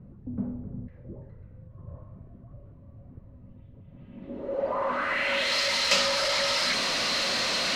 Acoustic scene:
restroom